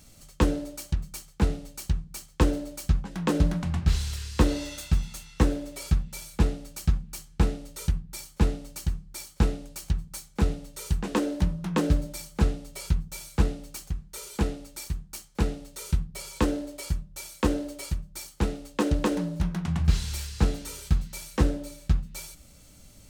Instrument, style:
drum kit, dance